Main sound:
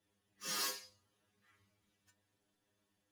sniff